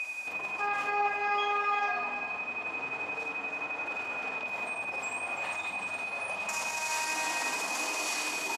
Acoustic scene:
bus